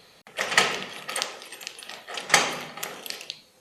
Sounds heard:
door, domestic sounds and home sounds